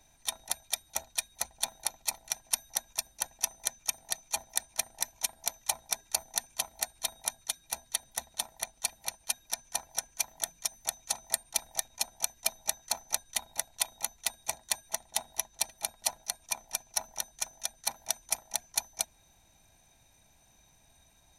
20180403 Kitchen timer
clockwork, clock, kitchen, tension, mechanical, timer, ticks, tic, tac, ticking, tick-tock, time, onesoundperday2018